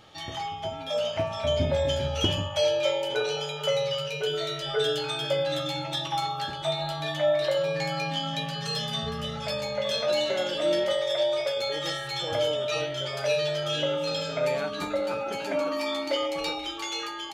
Bwana Kumala warmup
University of North Texas Gamelan Bwana Kumala during warmup in the practice room. Recorded in 2006.
bali, gamelan